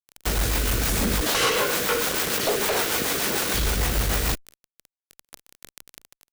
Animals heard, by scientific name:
Leptophyes boscii